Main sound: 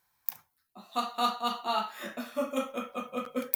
laughter